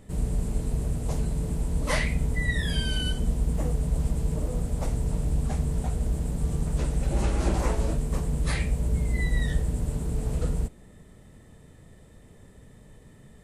Squirrels, birds and lizards battle for territory and bragging rights on my patio.
bark, chirp, field-recording, squirrel